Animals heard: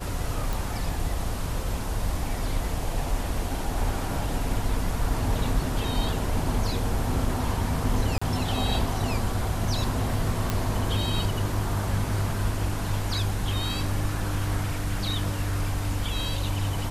Parrot-billed Sparrow